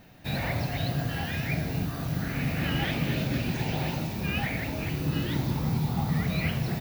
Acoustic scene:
park